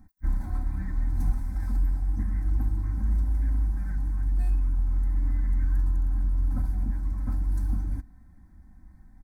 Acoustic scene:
bus